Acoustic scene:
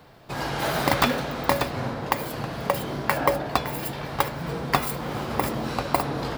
restaurant